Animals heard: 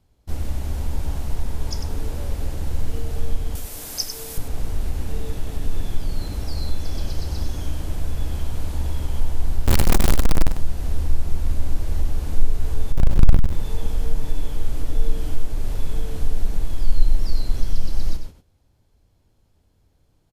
Black-throated Blue Warbler, Blue Jay, Downy Woodpecker, Mourning Dove